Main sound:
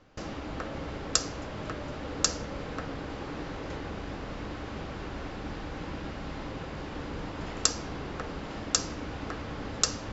valve